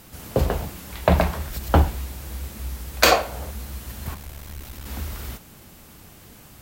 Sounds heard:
footsteps, light switch